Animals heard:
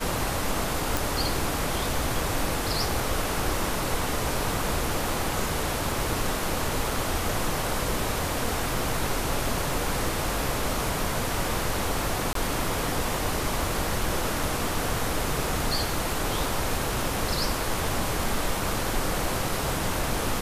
Dusky Flycatcher